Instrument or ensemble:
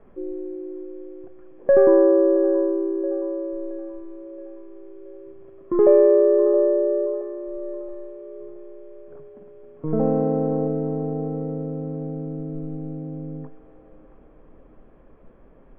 electric guitar